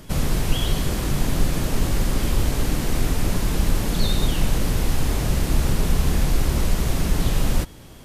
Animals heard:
Blue-headed Vireo